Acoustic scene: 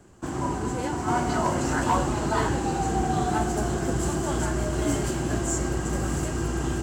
subway